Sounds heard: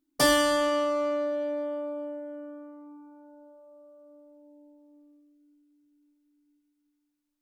keyboard (musical), musical instrument, music